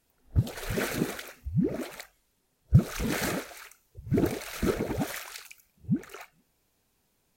185071 oneirophile swamp-gas-bubbling Cleaned
I took Oneirophile's file "Swamp Gas Bubbling" and removed most of the background noise.